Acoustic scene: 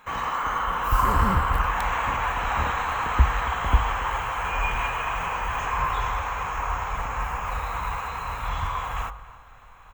park